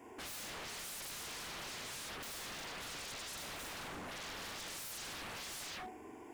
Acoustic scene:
cafe